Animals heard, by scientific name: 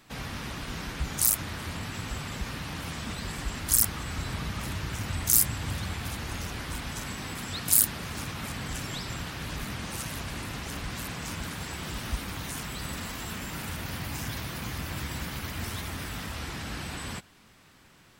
Chorthippus brunneus